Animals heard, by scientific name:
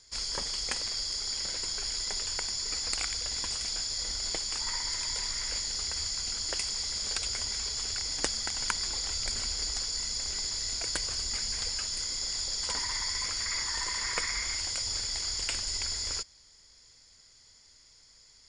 Boana albopunctata